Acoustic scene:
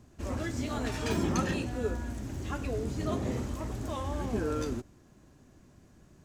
crowded indoor